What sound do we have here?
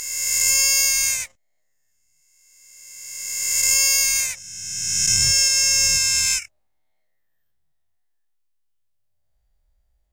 baby deer4
Sound of a fawn crying, made by changing the pitch and tempt of a lamb crying
forest-animal, fawn